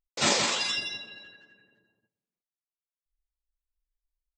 WEAPSwrd Sword Synth Shing WZK Synth
Sword Shing sound made by synth, can be used as magic spell as well.